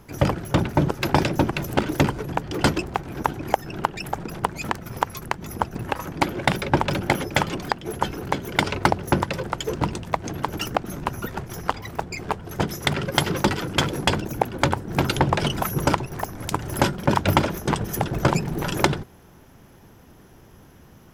SE Horse & wagon with lots of wooden & metal rattle
Recorded from an old carriage.
rec equip - Sennheiser MKH 416, Tascam DR 680
carriage, horse